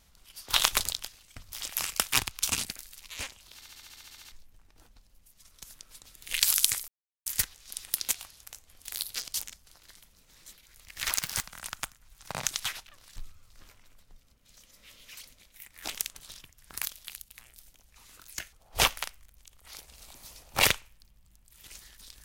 breaking bones
Sweet red peppers recorded using a RODE NT2-A condenser microphone into a Focusrite Scarlett 2i2 audio interface.
Perfect for horror/fighting scenes.
bone, bones, break, breaking, death, flesh, gore, horror, kill, peppers, vegetable